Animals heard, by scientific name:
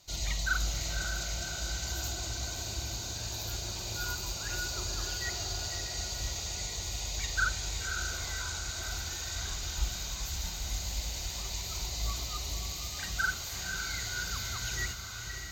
Psaltoda claripennis